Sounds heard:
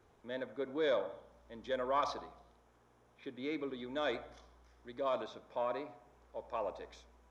speech, human voice